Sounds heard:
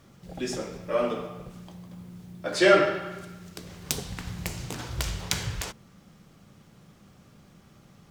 run